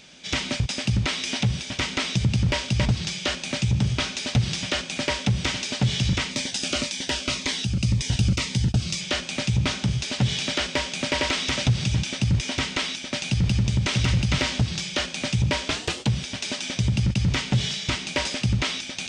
amen break mashed 164bpm
4 bars of sliced and then altered amen break from my unreleased tune.
break, amen